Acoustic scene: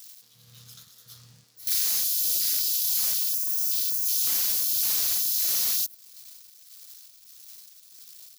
restroom